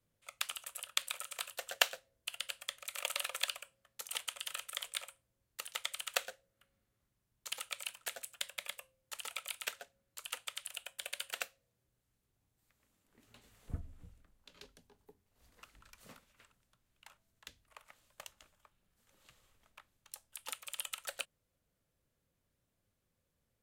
Mechanical Keyboard Typing
Mechanical, clacking, fx, computer, foley, stenographer, clicking, laptop, Field-recorder, mechanical-keyboard, typing, type, stenography, click, keyboard